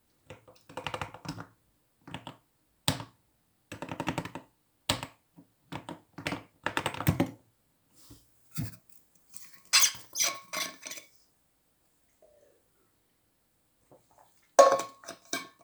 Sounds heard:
keyboard typing